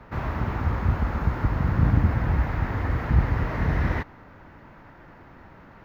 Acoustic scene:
street